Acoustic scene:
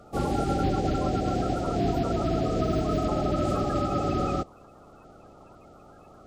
subway